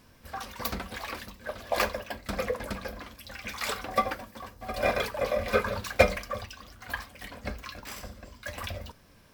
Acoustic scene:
kitchen